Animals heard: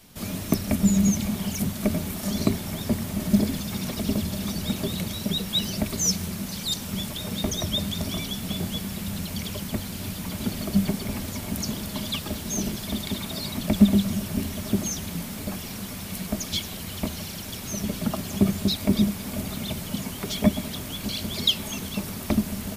Gabar Goshawk, Scarlet-chested Sunbird